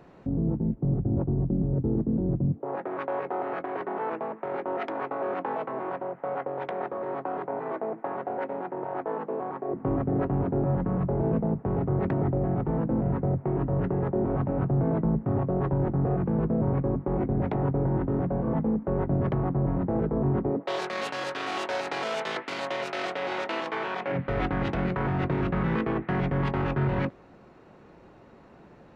let the organ do the talking
loop, synth, organ, synthsizer, bassline, bass, groove, electronic, sylenth, ableton, techno, synthesizer